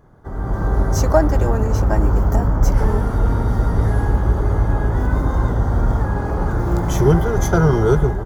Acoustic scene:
car